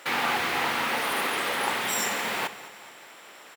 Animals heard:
American Goldfinch, Blue Jay